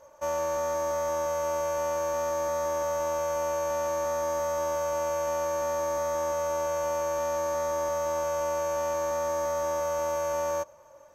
laser sustained
A simple filtered sawtooth wave that sounds like a laser beam! Updated version of "laser_sustained" to remove DC offset and normalize.
laser, noise, sawtooth, synthesized